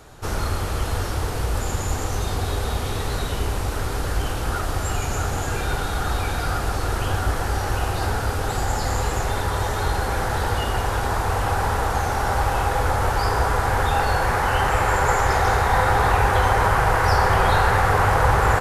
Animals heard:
American Crow, Black-capped Chickadee, Gray Catbird